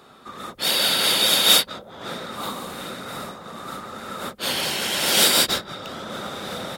Mouth Breating
Mouth breathing, close miked in studio.
breating, close, exciting, Mouth, studio